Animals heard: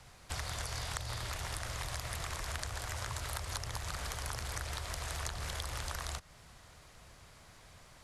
Ovenbird